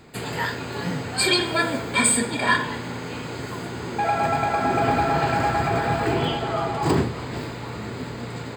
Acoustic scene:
subway